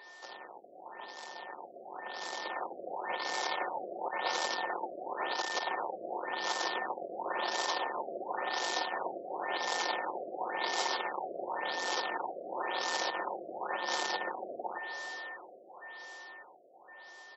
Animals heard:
White-breasted Nuthatch